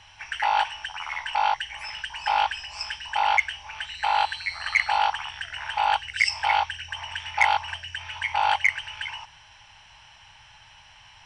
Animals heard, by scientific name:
Dendropsophus minutus, Elachistocleis matogrosso, Leptodactylus podicipinus, Phyllomedusa sauvagii, Pithecopus azureus, Scinax fuscovarius